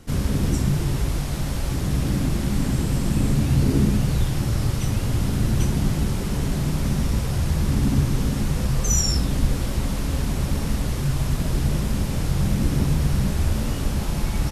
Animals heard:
Yellow-backed Oriole, unidentified bird